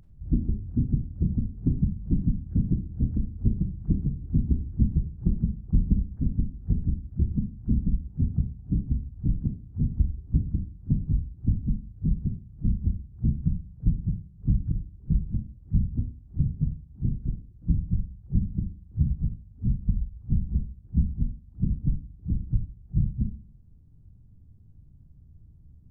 Heart beat.Fright.The increase and decrease in heart rate(6lrs)
The sound of a pulsating heart muscle or heart, with an increase and decrease in the intensity of the pulse, as with sudden stress. With concomitant blood pressure murmur. Created artificially. Hope this will be helpful to you. Enjoy it!
Please, share links to your work where this sound was used.
Note: audio quality is always better when downloaded.
afraid, beat, blood, body, cinematic, contractions, dramatic, fear, fright, heart, heart-beat, heartbeat, horror, human, loop, noise, palpitation, pulse, pump, pumping, regular, rhythm, scary, sounddesign, stethoscope, stress, thriller, thump, video